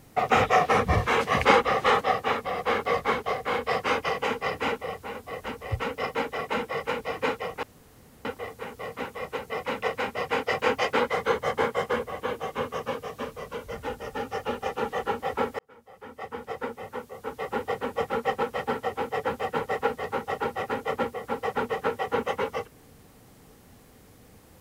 Golden retriever Lab, Studio recording